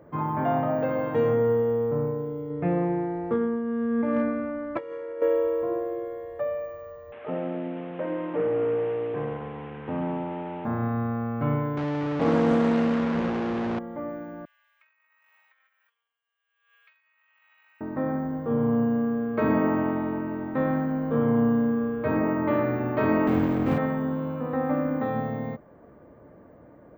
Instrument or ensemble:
solo piano